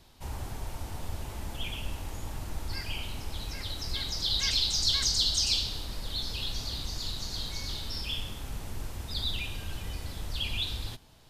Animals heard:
Ovenbird, Red-eyed Vireo, White-breasted Nuthatch, Wood Thrush